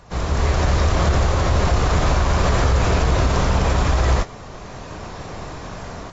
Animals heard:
Red-winged Blackbird